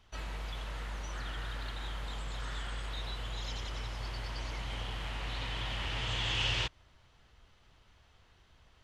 Train Pass Close 1
A recording of a close pass by an inter-city (fairly fast) train. It was recorded about 5m away from where the train passes. There are some birds singing and the low hum is from the electricity pylons that run overhead.
electric, inter-city, train, field-recording